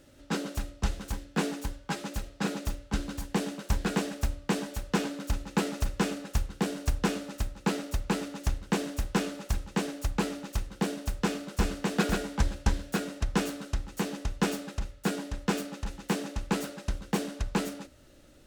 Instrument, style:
drum kit, country